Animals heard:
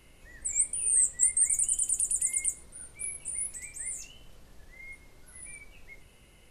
Yellow-backed Oriole, unidentified bird